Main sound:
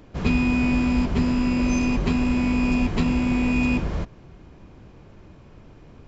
slide rail